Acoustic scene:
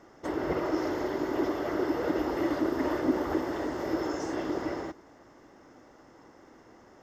subway